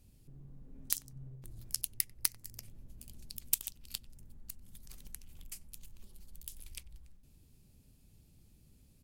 Golpe, madera, caer
caer, madera, Golpe